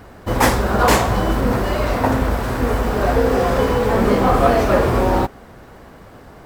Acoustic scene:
cafe